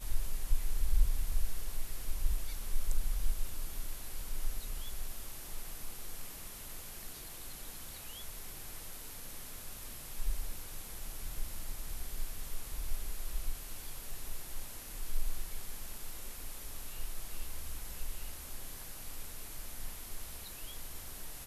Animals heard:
Yellow-fronted Canary